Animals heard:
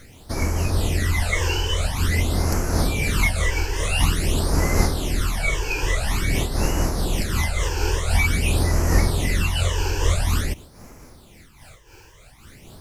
Yellow-backed Oriole